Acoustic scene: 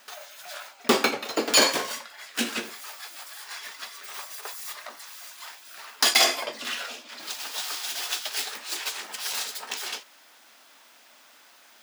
kitchen